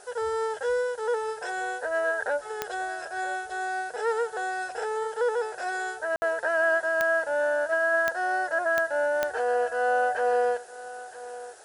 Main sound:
violin